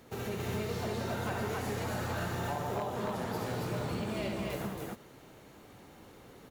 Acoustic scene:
cafe